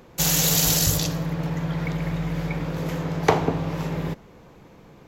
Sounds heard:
microwave, running water